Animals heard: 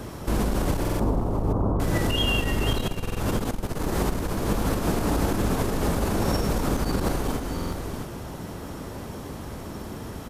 Hermit Thrush